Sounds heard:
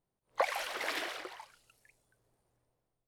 water, splash and splatter, liquid